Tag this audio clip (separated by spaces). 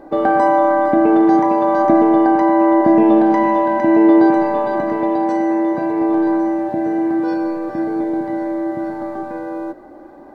guitar electric harmonics